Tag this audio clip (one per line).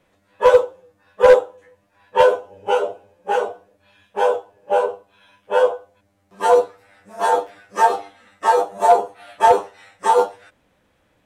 Audacity
dog
robot